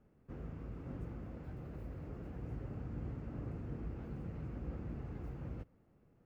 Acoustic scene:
subway